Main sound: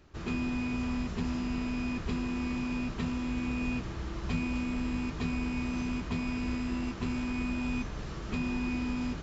slide rail